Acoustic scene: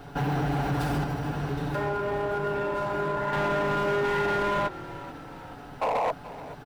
subway station